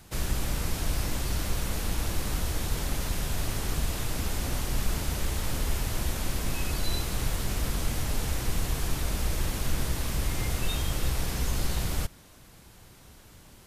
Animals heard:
Hermit Thrush, Magnolia Warbler